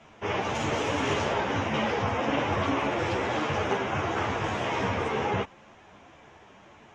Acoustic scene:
subway station